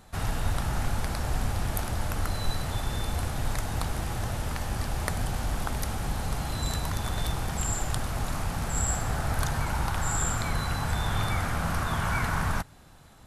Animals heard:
Black-capped Chickadee, Brown Creeper, Northern Cardinal